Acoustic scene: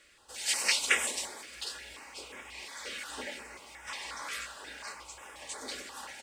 restroom